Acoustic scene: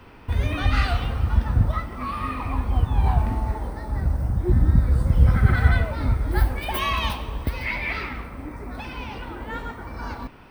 park